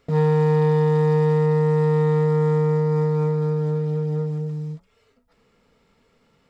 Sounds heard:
wind instrument and woodwind instrument, musical instrument, music